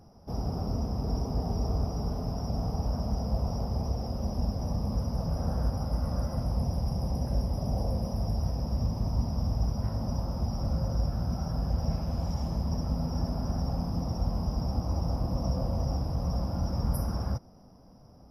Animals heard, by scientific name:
Microcentrum rhombifolium